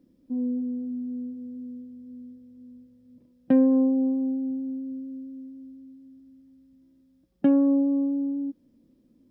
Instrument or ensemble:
electric guitar